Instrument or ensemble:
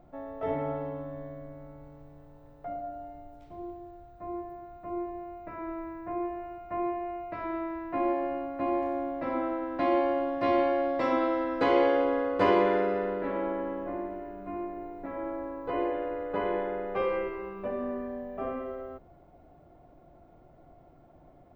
solo piano